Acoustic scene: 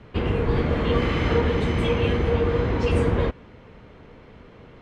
subway